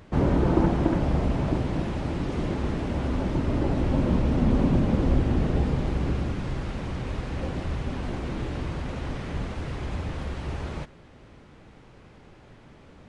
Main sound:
thunder